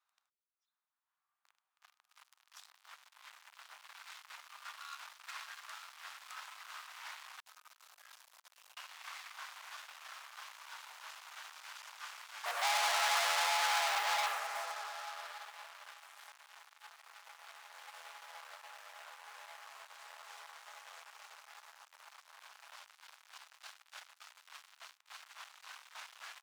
Muckleford Station Steam Train
A frosty winters morning. A steam train departs Muckleford station the. brass band begins